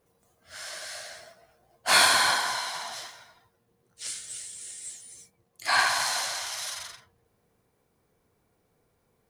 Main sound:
sigh